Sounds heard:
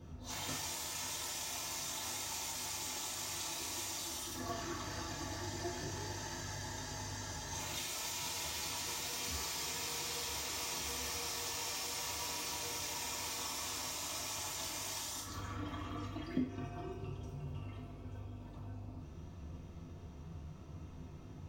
running water